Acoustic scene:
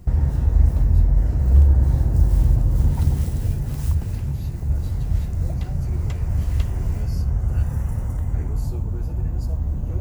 car